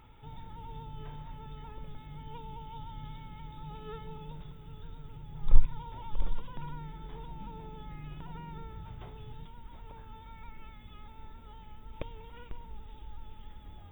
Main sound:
mosquito